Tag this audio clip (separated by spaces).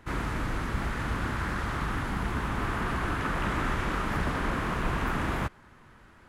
carpark cars motorcycle passing road traffic trafficlight